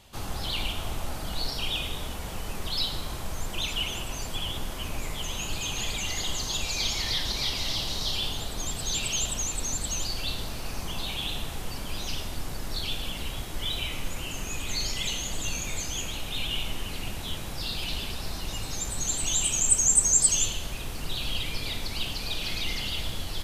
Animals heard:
Black-and-white Warbler, Black-throated Blue Warbler, Ovenbird, Red-eyed Vireo, Rose-breasted Grosbeak, Veery